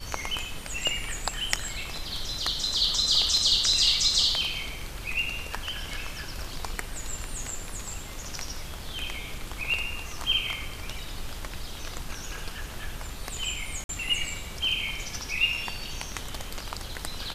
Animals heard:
American Robin, Black-capped Chickadee, Black-throated Green Warbler, Blackburnian Warbler, Ovenbird, Red-eyed Vireo, Yellow Warbler